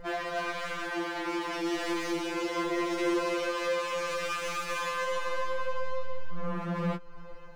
Mysterious Horror Theme Song
An Intense Mystery & Horror themed song for to be used in any project.
If you are planning to use it I would really aprreciate credits <3